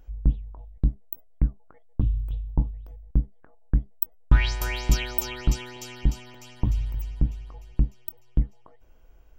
A 13 second loop, simple beats and echoes with panning bass stabs. Free for all. Enjoy!
industrial, ambient, simple, loop